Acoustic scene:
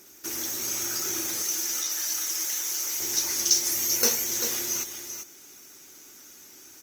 restroom